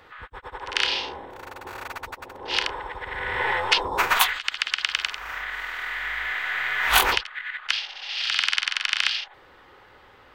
This is a processed waveform of a soundeffect. I made it with fruity loops granulizer. Enjoy :)